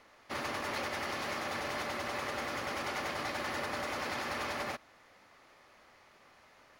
small motor boat in river hooghly of west bengal carrying passenger and other things.